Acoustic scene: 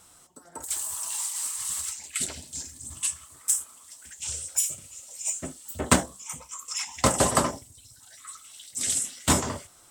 kitchen